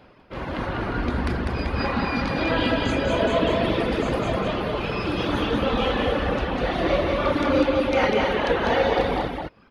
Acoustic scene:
subway station